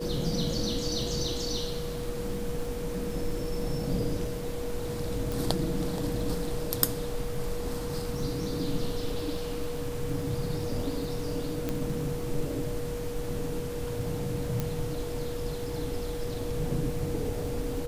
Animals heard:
Black-throated Green Warbler, Common Yellowthroat, Northern Waterthrush, Ovenbird